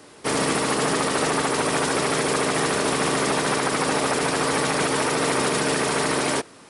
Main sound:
helicopter